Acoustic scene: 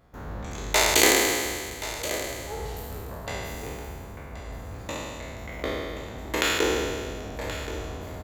street